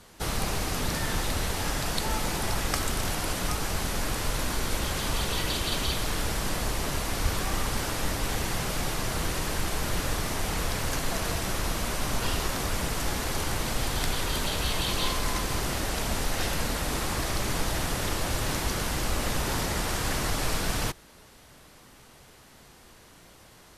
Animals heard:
Cinnamon Bracken-Warbler